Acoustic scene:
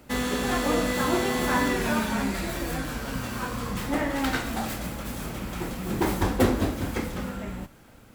cafe